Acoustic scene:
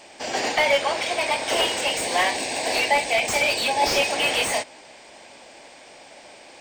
subway